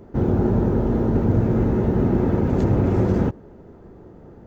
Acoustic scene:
car